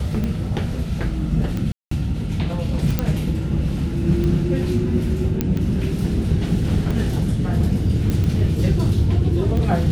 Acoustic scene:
subway